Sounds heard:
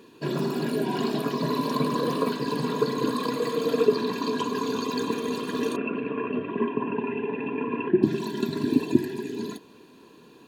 liquid